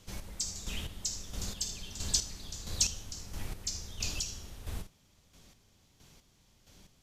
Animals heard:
Eastern Chipmunk, Ovenbird, Red-eyed Vireo